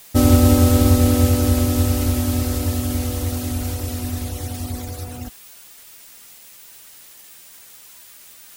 Jesu, Joy Of Man's Desiring (Maas-Rowe Digital Carillon Player)
New bell sounds for you guys. Because I know how much you like them. This time, I have bell songs from the Maas-Rowe Digital Carillon Player, or DCP for short. The DCP uses a series of tuned chime rods that are hit with electronically actuated hammers to produce a series of wonderful sounding hymns and other bell songs. The rods also use electronic pickups, similar to an electric guitar, witch sends their sound to an external amplifier, witch then amplifies the sound and sends it up the bell tower to large Public Address horns where its sound gets heard by people many blocks away from the church. This song here is a beautiful example of what the Maas-Rowe DCP is capable of. I hope you enjoy this, and the other songs from this beautiful carillon.
Carillon-Chimes, Songs, Church-Bells